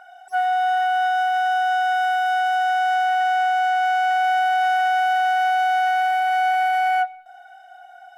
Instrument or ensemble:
flute